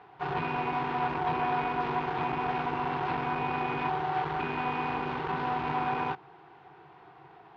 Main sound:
slide rail